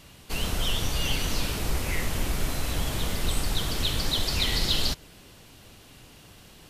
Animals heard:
Chestnut-sided Warbler, Eastern Wood pewee, Ovenbird, Red-eyed Vireo, Scarlet Tanager, Veery